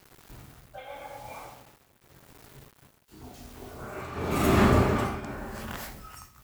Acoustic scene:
elevator